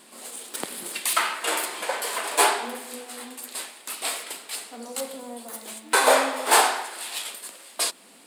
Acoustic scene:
kitchen